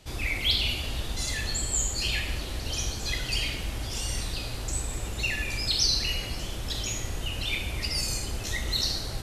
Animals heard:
Gray Catbird